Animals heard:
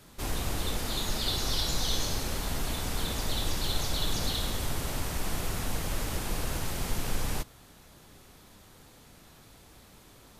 Black-throated Blue Warbler, Brown Creeper, Ovenbird